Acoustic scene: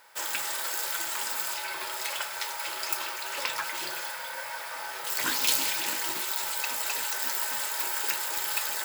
restroom